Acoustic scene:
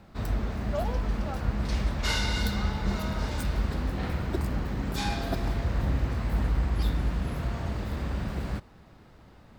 street